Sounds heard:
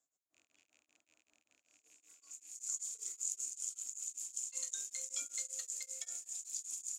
phone ringing, running water